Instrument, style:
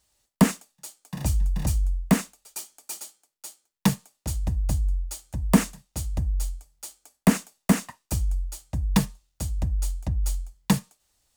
drum kit, hiphop